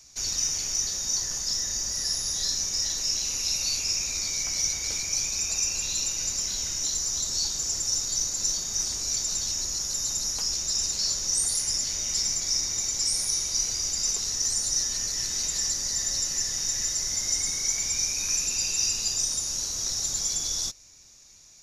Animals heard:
Buff-breasted Wren, Goeldi's Antbird, Paradise Tanager, Plumbeous Antbird, Striped Woodcreeper